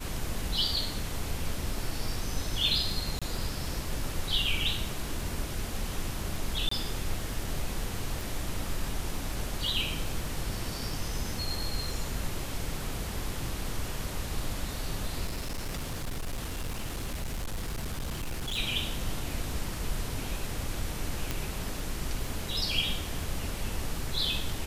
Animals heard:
Black-throated Blue Warbler, Black-throated Green Warbler, Red-eyed Vireo